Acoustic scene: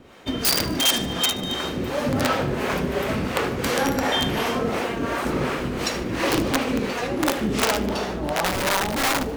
subway station